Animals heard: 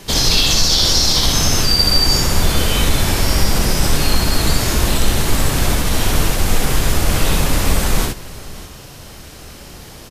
American Robin, Black-throated Green Warbler, Hermit Thrush, Ovenbird, Red-eyed Vireo